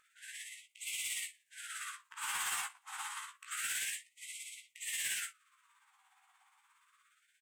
A stereo recording of bellows being pumped. Rode NT4 > FEL battery pre-amp > Zoom H2 line in.
bellows, hiss, air-pump, valves, pump, stereo, xy, air